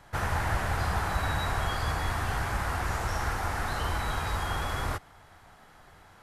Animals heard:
Black-capped Chickadee, Gray Catbird